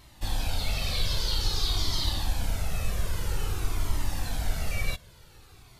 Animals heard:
Ovenbird, Wood Thrush